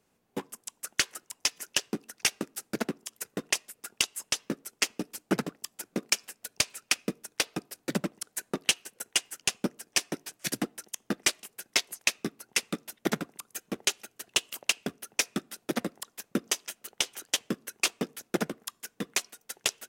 Fastbeat style, or whatever you want to call it. A beatboxing beat - all done with my vocals, no processing.
vocals, Percussion, shotgun, beatboxing, beat, beats, percussive-hit, drums, detroit, drum, hip-hop, fast, male, stereo